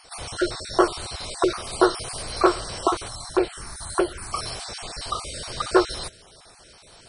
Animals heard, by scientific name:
Boana faber